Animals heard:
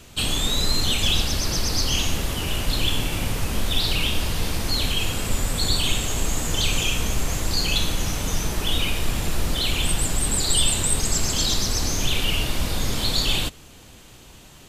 Black-and-white Warbler, Black-throated Blue Warbler, Eastern Wood pewee, Red-eyed Vireo